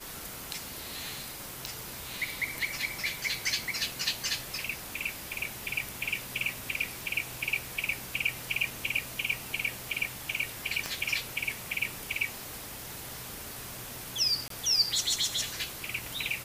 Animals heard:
Brown Babbler, Rattling Cisticola, Slate-colored Boubou, Yellow-breasted Apalis